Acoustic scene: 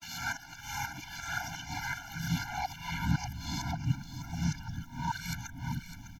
restroom